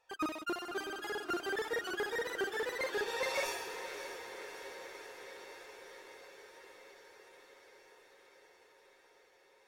Opening Chest
A chest opening that was inspired by Legend of Zelda. Created with GarageBand on October 9th.
Thanks!
Chest, LegendOfZelda, Open, Opening